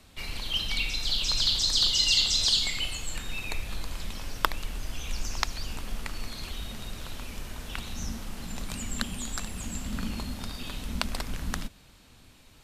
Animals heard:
American Robin, Black-capped Chickadee, Blackburnian Warbler, Eastern Kingbird, Ovenbird, Red-eyed Vireo, Yellow Warbler